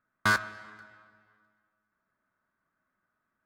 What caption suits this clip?
Sine waves processed randomly to make a cool weird video-game sound effect.